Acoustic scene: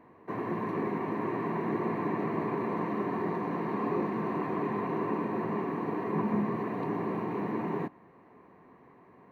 car